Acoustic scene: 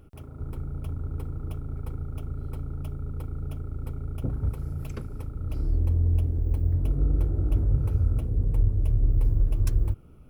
car